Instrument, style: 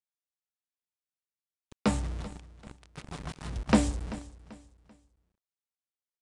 drum kit, funk